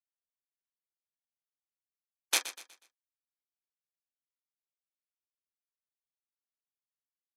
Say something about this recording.
Handmade wooden crossbow as would be authentic to the medieval time period. Cock and Dry Fire, several takes. Unedited original studio recording. Only talking between takes was deleted. AKG C414 > Symetrix 528e > ProTools 96 i/o.